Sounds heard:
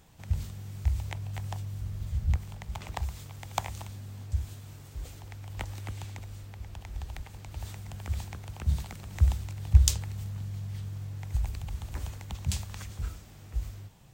footsteps